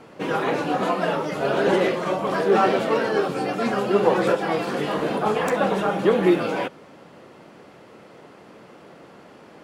Ambiente - churrasqueria
Environment of a tipical "churrasco" restaurant
MONO reccorded with Sennheiser 416
bar, people, restaurant